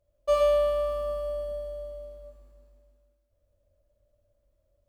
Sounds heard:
acoustic guitar, guitar, plucked string instrument, musical instrument, music